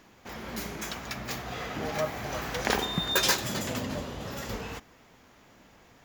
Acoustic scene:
restaurant